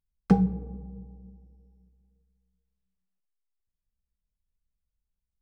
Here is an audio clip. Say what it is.
Tweaked percussion and cymbal sounds combined with synths and effects.
Wood, Deep, Percussion, Oneshot, Log